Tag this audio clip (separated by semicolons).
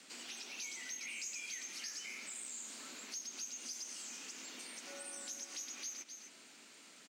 ambiance; birds; city; field-recording; singing; summer